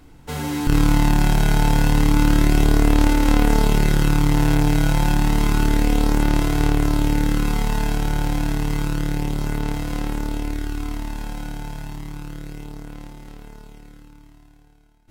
Thorax-1138 is a bass-heavy sweep and chord inspired by THX's "Deep Note". It makes a fine subwoofer audio test, but probably will sound lousy in headphones.
Other homages to "Deep Note" have been made, but none I've heard have yet had sufficient bass.
To be precise, the "deep note" being hit here is D1 (36.7 Hz). I considered going lower, but some of the material I read about "Deep Note" stated that its fundamental was actually an octave higher, at 74Hz.
Deep notes aren't all this sound has, though. That's due to two factors: I made it out of square waves only, plus I added chorusing on the final chord.
I created this using a command-line UNIX tool called "SoX". This was done in a single invocation of SoX and could actually be written as a one line script. However, to make this easier for other people to edit, I've split the parts out (see script below). Note that the sound will be slightly different each time it is run as it uses a random number generator.